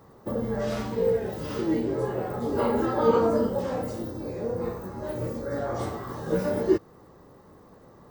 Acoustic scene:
crowded indoor